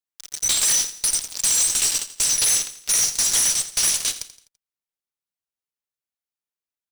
Counting Me Shillings
Dropping coins from hand to hand. Noise reduction, pitch bend, and 38% speed reduction used. Recorded on Conexant Smart Audio with AT2020 mic, processed on Audacity.
clinking, coin, coins, copper, counting, gold, greedy, hoarder, loot, metal, money, pay, pirate, shillings, silver, stingy, treasure